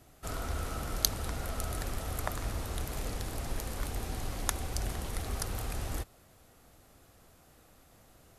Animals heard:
Canada Goose